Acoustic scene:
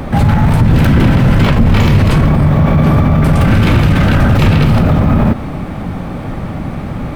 bus